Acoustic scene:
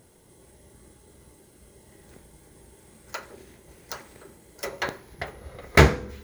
kitchen